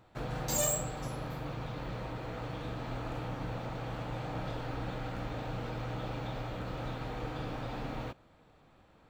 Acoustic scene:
elevator